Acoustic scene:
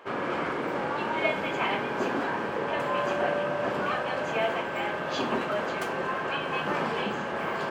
subway